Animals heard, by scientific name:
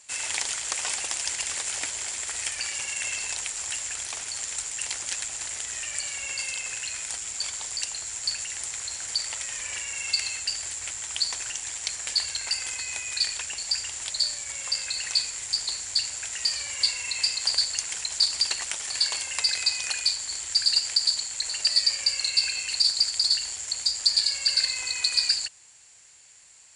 Dendropsophus nanus, Leptodactylus podicipinus, Physalaemus albonotatus